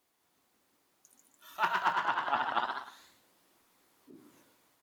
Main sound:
laughter